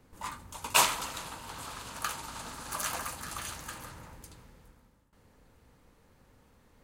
ice fall 01
An icicle breaks loose and falls two stories and smashes on frozen ice.
stereo, recorded using an M-Box Micro II recorder with the standard "T" mic.